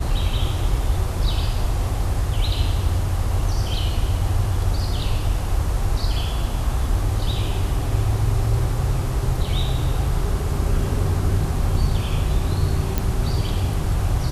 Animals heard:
Red-eyed Vireo